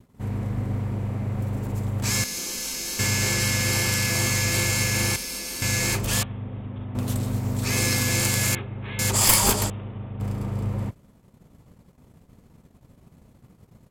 Snack Automat Westfalenkolleg
a snack machine in school